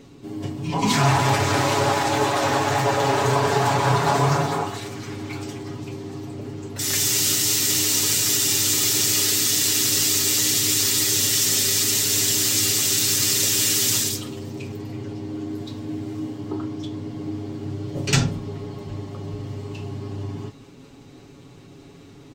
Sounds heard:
door open close, running water, toilet flushing